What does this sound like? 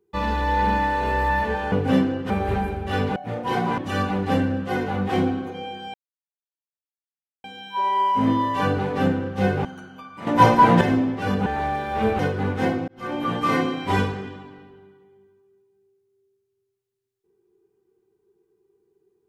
ashton manor stings
ashton, stings, manor